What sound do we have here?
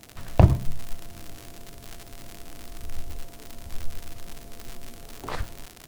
foosteps sneakers
Walking around my apartment in a pair of New Balance trail running shoes with a rubber sole. There are a couple different stops and speeds. Recorded with Rode NTG-2 mic into Zoom H4 and edited with Spark XL.
feet, floor, foley, hardwood, shoes, steps, walk